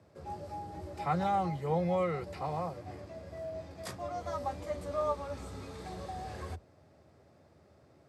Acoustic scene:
car